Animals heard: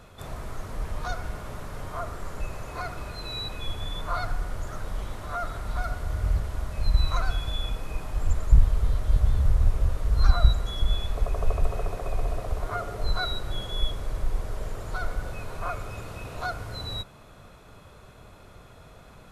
American Crow, Black-capped Chickadee, Canada Goose, Pileated Woodpecker, Tufted Titmouse